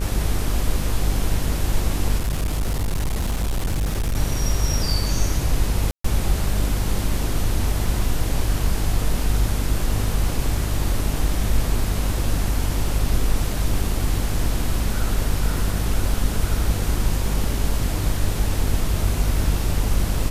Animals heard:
American Crow, Black-throated Green Warbler